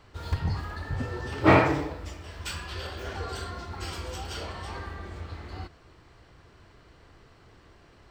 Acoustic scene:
restaurant